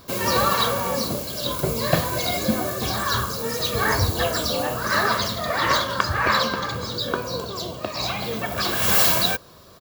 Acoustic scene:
residential area